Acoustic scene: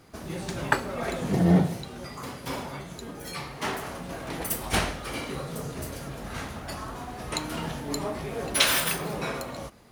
restaurant